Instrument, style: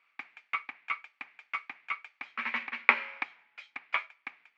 drum kit, latin